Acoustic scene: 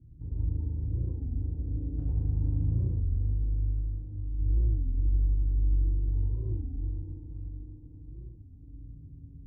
car